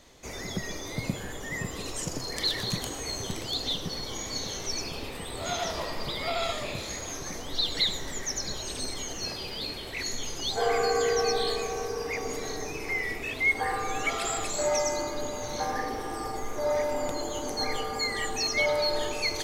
This is a short clip that can be used to establish a setting for a small old style village.
village, town, setting, design, background, foley, sound, theater